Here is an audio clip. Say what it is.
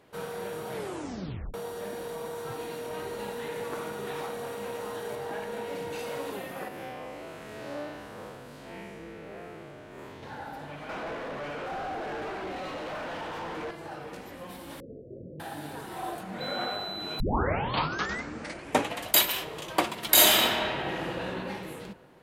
20141126 coffeedispenser H2nextXY
Sound Description: Münzeinwurf, Becher füllen
Recording Device: Zoom H2next with xy-capsule
Location: Universität zu Köln, Humanwissenschaftliche Fakultät, HF 216 (UG, Café Chaos)
Lat: 6.919167
Lon: 50.931111
Date Recorded: 2014-11-26
Recorded by: Saskia Kempf and edited by: Tim Meyer
Field-Recording, kitchen